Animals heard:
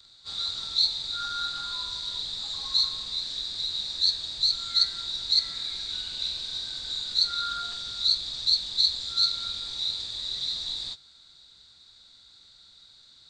Black-capped Becard, Black-faced Antthrush, Screaming Piha, Thrush-like Wren, unidentified bird